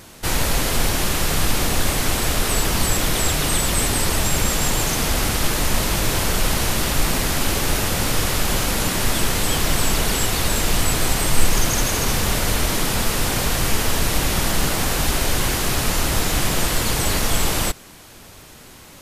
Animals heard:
Golden-crowned Kinglet